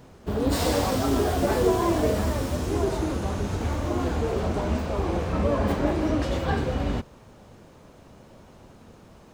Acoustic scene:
subway station